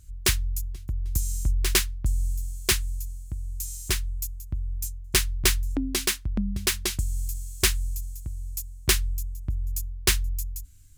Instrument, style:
drum kit, soul